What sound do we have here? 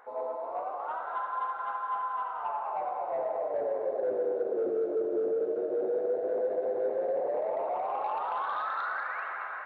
Space music, using delay, reverberation, Chorus and drive. Played by slide.
psychedelic, Atmospheric, Atmosphere, Cosmo, Guitar, Echo, Experimental, Elektric, Space, Noise, Music, Delay, Reverb